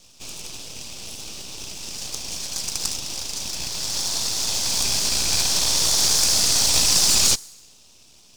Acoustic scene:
residential area